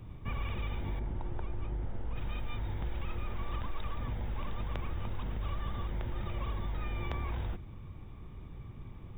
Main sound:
mosquito